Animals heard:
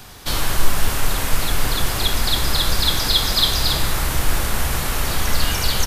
Ovenbird